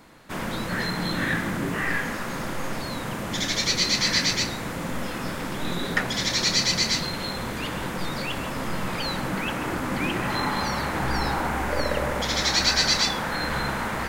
garden02 6 channel
Recorded with Zoom H2 at 7:30 am. Near street-noice with several birds
graz, 6channel, birds, garden, morning